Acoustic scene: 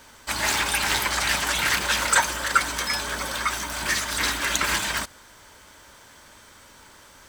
kitchen